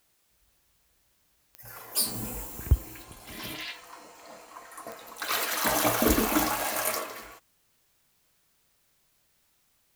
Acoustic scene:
restroom